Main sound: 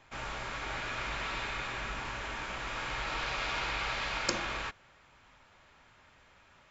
valve